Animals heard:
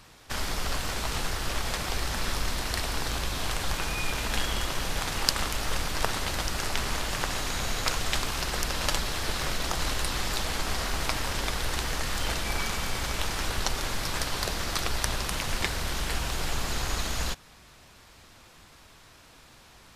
Golden-crowned Kinglet, Hermit Thrush, Ovenbird